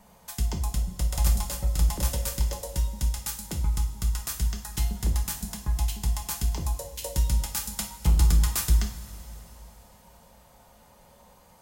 une chansson pr dancer